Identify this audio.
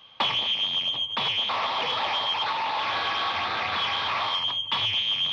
pin distotedloop4m
abstract, distorted, glitch, noise, processed